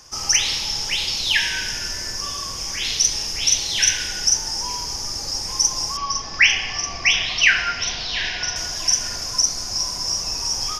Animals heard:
Black-capped Becard, Black-faced Antthrush, Screaming Piha, White-crested Spadebill